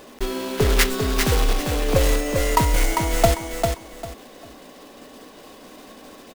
a schort song
slow, dj, hiphop, downbeat, producer, downtempo, club, drum-loop, hip, hardcore, phat, hip-hop, drum, filter, chillout